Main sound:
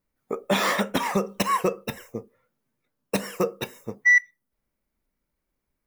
cough